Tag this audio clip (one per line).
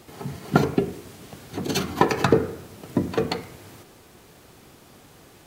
Lock
Metal
Scraping
Thalamus-Lab
Unlock